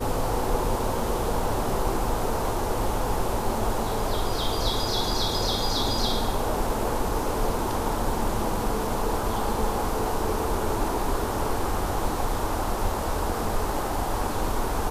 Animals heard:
Ovenbird